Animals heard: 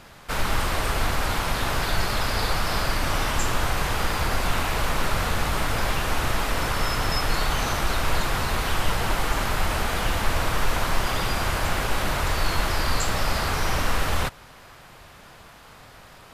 Black-throated Blue Warbler, Black-throated Green Warbler, Ovenbird